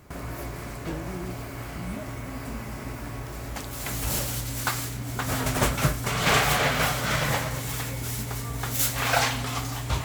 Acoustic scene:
cafe